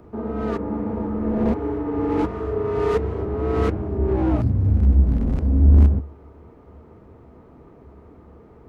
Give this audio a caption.
Unseen company within a fog bank. Created with twin2 & collision
[BPM: 62.5]
[Key: inharmonic chromatics]
Atmosphere, Cinematic, Company, Creepy, Dark, Death, Delay, Detune, Detuned, eerie, Evil, Fear, Fog, Fog-Bank, Horror, Horrorscape, Inharmonic, Mist, Revenant, Reverse, Scary, Shade, Stereo, uncanny, Unforseen, Unseen, Unseen-Company, Visitant